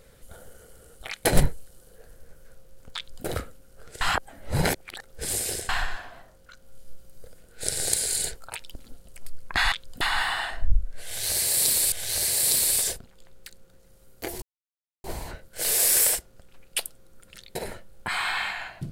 Mouth Rise
cleaning, dental, hygiene, water